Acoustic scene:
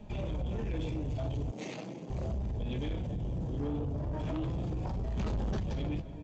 crowded indoor